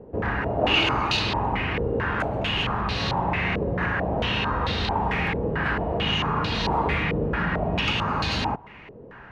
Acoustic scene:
restaurant